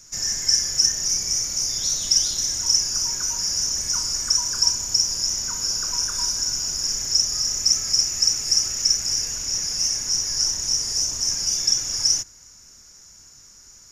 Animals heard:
Black-fronted Nunbird, Dusky-capped Greenlet, Thrush-like Wren, Undulated Tinamou, Wing-barred Piprites, Yellow-margined Flycatcher, unidentified bird